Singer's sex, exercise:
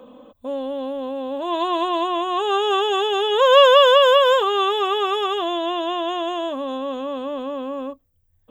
female, arpeggios